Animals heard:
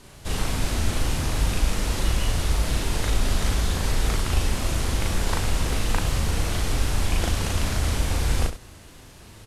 Ovenbird